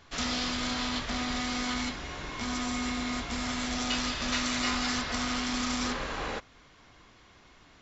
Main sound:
slide rail